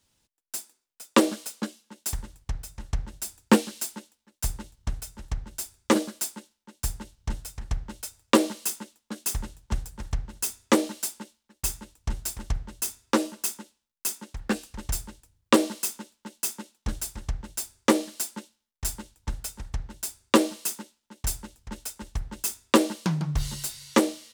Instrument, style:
drum kit, hiphop